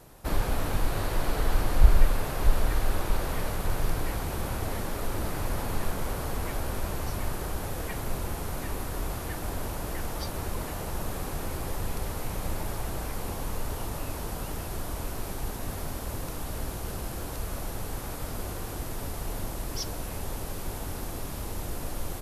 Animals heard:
Erckel's Francolin, Hawaii Amakihi